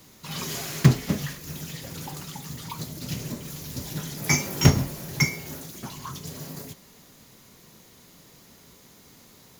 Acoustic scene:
kitchen